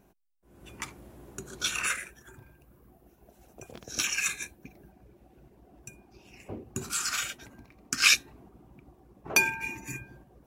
scraping-fork
A thin metal fork scraping a ceramic plate plus the fork hitting the side of the plate.
ceramic, clinking-silverware, fork, metal, scrapping